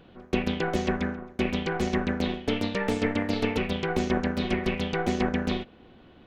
globe run synth
synth like u running the globe
loop, electro, synth, waldorf, electronic, arpeggio